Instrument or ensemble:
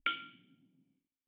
balafon